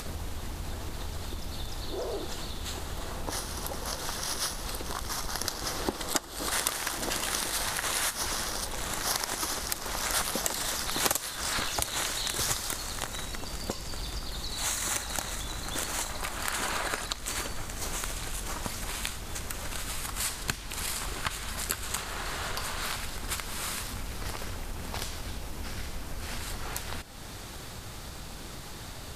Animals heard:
Ovenbird, Winter Wren